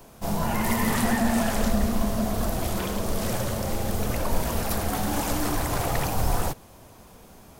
Mixed sounds to create a spooky waterside effect, evoking a scene of a haunted campsite by a river.
creepy, haunted, horror, lapping, scary, water, wilderness